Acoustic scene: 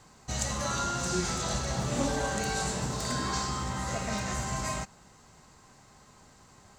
restaurant